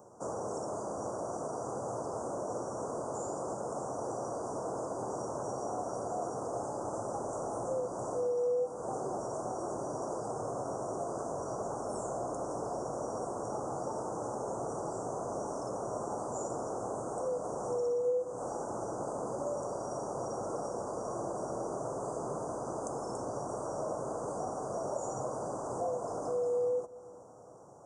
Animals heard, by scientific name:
Adenomera marmorata